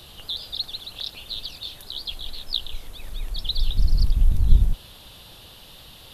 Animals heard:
Eurasian Skylark